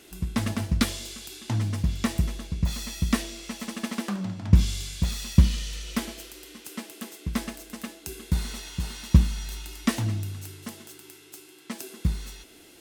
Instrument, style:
drum kit, jazz